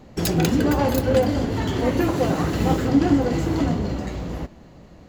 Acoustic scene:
restaurant